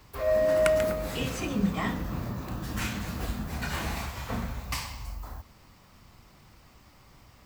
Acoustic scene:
elevator